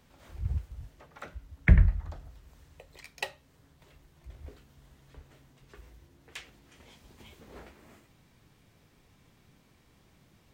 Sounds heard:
door open close, footsteps, light switch